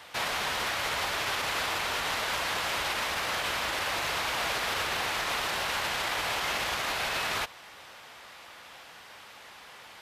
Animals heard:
Red-breasted Nuthatch